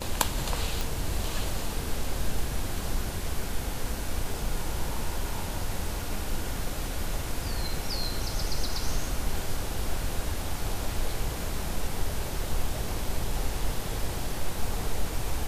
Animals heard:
Black-throated Blue Warbler